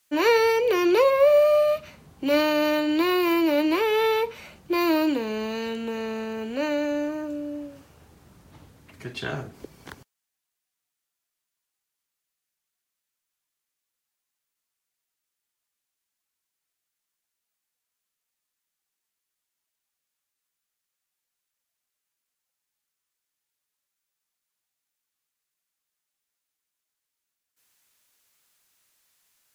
Electronic Engine Idle 1
A second collection of various pitches of electronic engines, created using envelopes in an Ableton Wavetable instrument.
car, motorcycle, electronic, truck, engine, motor, idle